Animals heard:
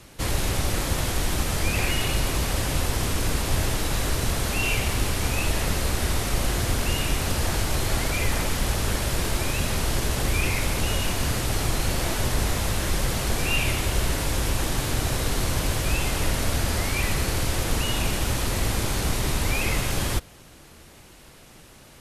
Great Crested Flycatcher